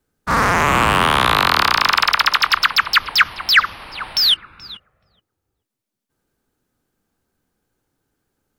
Trap Digital Shot 10 Too many beans
Funny Dub Siren.
Weird computer effect.